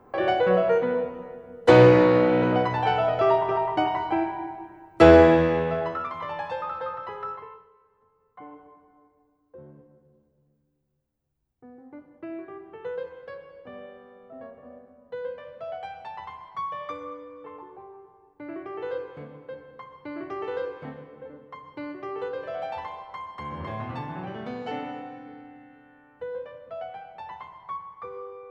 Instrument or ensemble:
solo piano